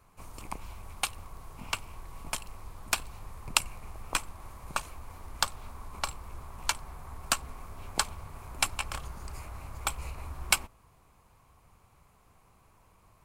white-cane
Recording of me walking using white cane - a cane for blind and visually impaired which helps to control the environment. I recorded it during the meeting of visually impaired students in Bratislava, Slovakia.